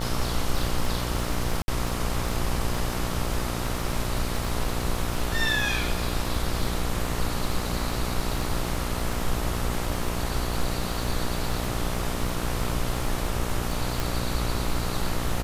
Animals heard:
Blue Jay, Dark-eyed Junco, Ovenbird